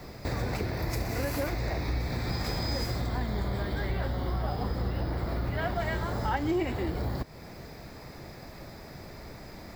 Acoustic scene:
street